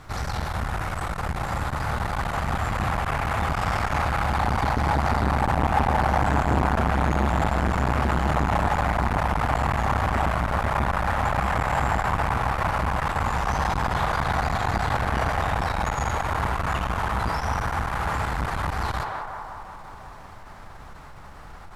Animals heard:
Black-capped Chickadee, Gray Catbird, Ovenbird